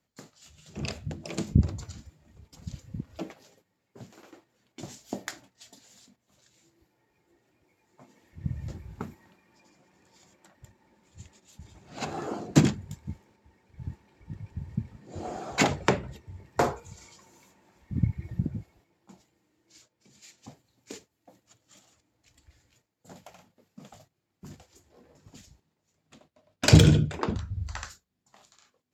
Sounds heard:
door open close, footsteps, wardrobe drawer open close